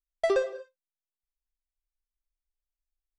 Beep 06 triple 2015-06-22
a sound for a user interface in a game
beep, click, game, user-interface, videogam